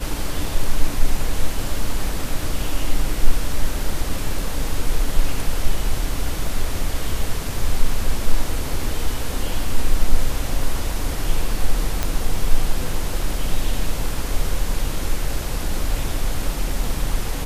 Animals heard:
Red-eyed Vireo